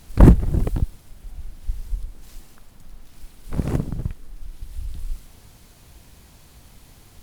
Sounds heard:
wind